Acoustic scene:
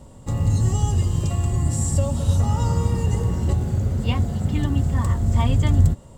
car